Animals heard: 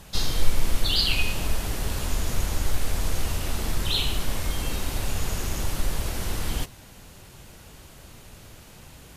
Black-capped Chickadee, Hermit Thrush, Ovenbird, Red-eyed Vireo